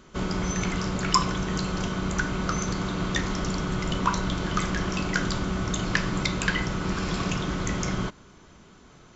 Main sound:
pump